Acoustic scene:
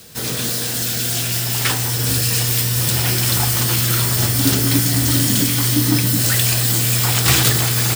kitchen